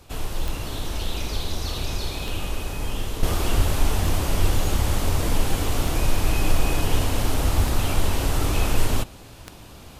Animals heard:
Ovenbird, Red-eyed Vireo, Tufted Titmouse